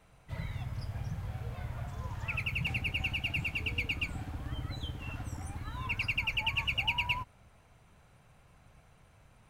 FR.BirdChatAmbience.28
It jumps...twirls...chats...jumps...
ambience, field-recording, kids, nature